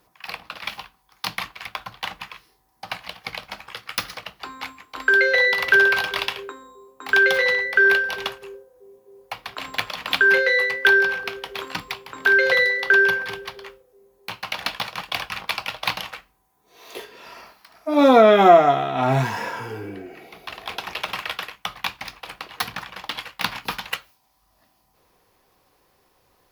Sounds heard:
keyboard typing, phone ringing